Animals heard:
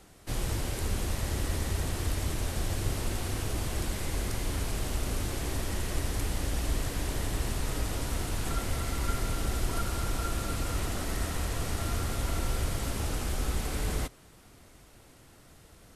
Canada Goose